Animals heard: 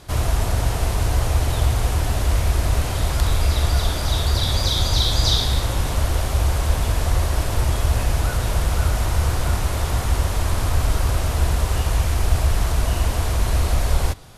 Ovenbird